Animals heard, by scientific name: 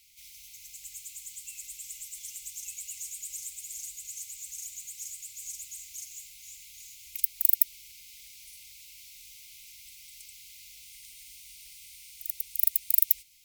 Barbitistes yersini